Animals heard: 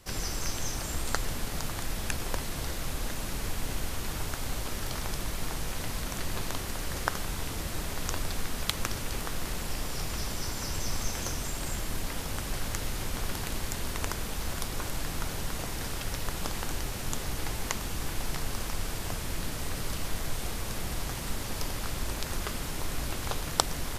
Blackburnian Warbler